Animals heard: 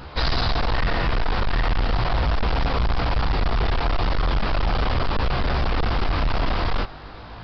Blue Jay, Pine Warbler